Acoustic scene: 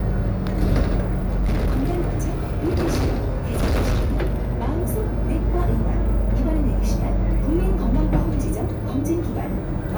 bus